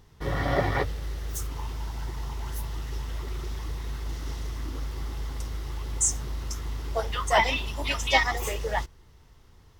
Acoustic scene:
car